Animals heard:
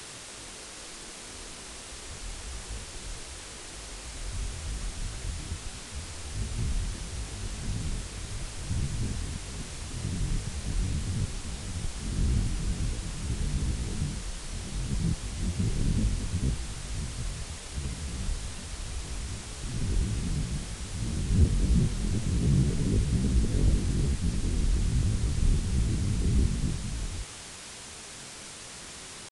Golden-crowned Kinglet, Red-breasted Nuthatch